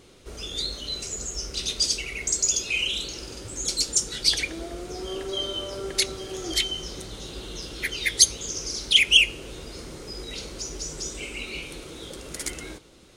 1128cows and songthrush
Valley in the Sauerland mountain region at nightfall, with songs of songthrushes and moowing cows in the background, sound of a brook. Vivanco EM35 on parabolic dish with preamp into Marantz PMD 671.
song, nature, field-recording, evening, forest, birds, cows, spring, thrush